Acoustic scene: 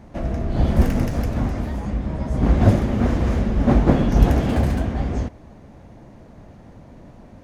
subway